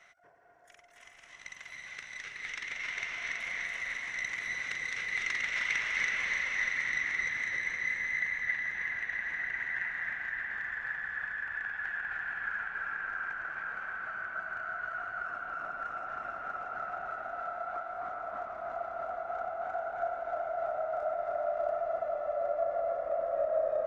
Sounds that I recorded from machines such as tyre alignments, hydraulic presses, drill presses, air compressors etc. I then processed them in ProTools with time-compression-expansion, reverberation, delays & other flavours. I think I was really into David Lynch films in 2007 when I made these...